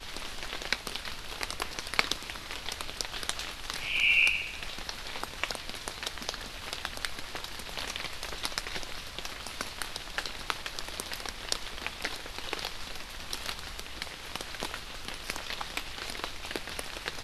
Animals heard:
Omao